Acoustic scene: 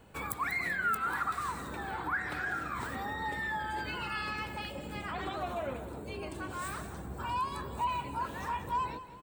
park